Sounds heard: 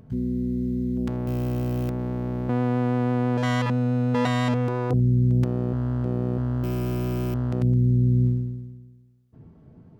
keyboard (musical), musical instrument, music